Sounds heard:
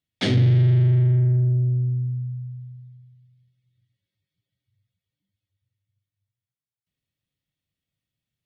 guitar, plucked string instrument, musical instrument, music